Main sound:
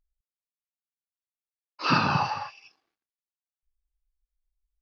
sigh